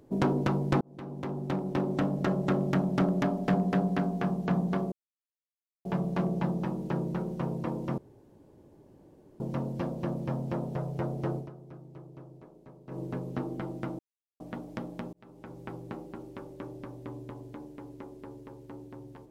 Just making fish music with three drums